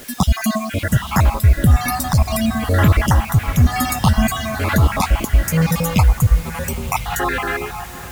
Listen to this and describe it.
Super-Tech-Man
clubby type sound recorded at 125bpm.This reminds me of canoeing at night.